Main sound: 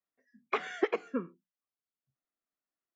cough